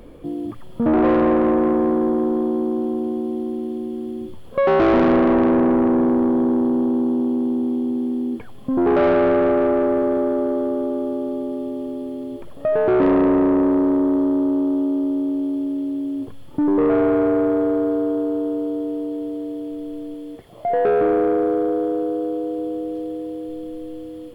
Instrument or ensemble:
electric guitar